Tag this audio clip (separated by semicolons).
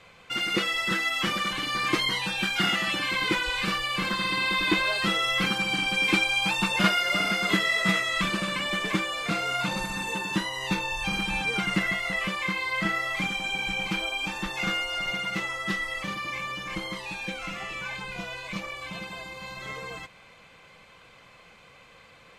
celebration; gaitas; street; festive; bagpipes